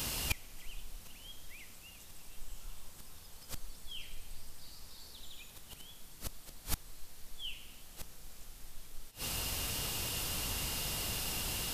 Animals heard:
Mourning Warbler, Rose-breasted Grosbeak, Veery